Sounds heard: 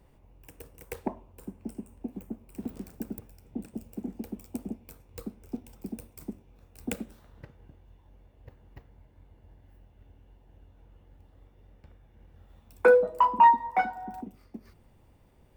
keyboard typing, phone ringing